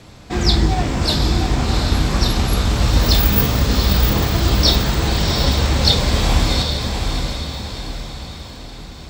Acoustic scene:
residential area